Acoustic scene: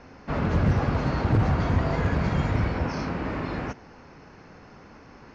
street